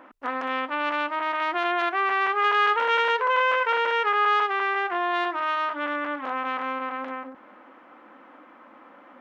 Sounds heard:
trumpet, brass instrument, musical instrument, music